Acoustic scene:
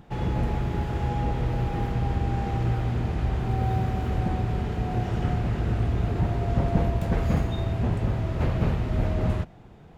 subway